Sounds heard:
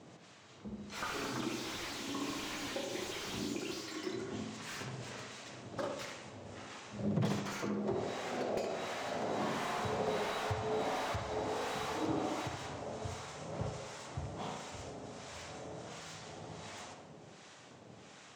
door open close, footsteps, light switch, running water, vacuum cleaner